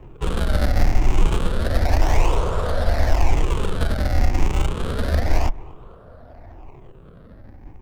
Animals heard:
American Crow